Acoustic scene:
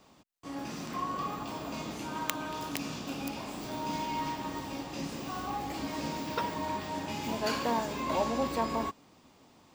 restaurant